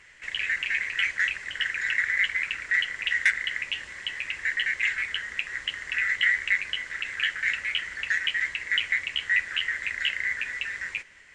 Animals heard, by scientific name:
Boana bischoffi, Sphaenorhynchus surdus